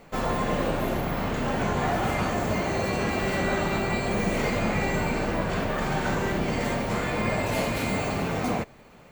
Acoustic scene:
cafe